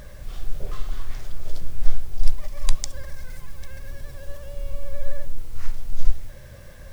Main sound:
mosquito